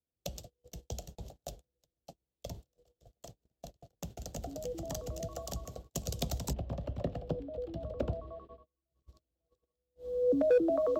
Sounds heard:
keyboard typing, phone ringing